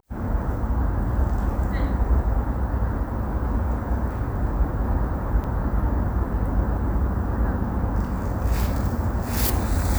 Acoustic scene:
park